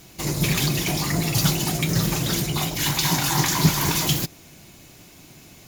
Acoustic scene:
kitchen